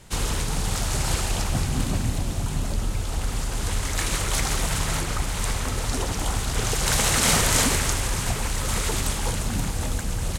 Waves med sloshy bell harbour sound low tide Saint John 190924
Light waves, bell and kind of humming from a bouy maybe a mile out, harbour. Stereo spaced EM172s.
bell, waves, harbour